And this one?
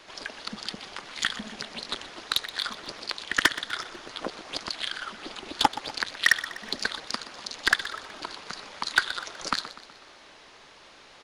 Ruidos Boca
Field recording of my mouth making noises
field, noises, mouth, recordings